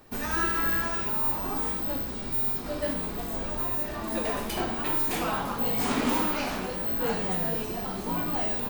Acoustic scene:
cafe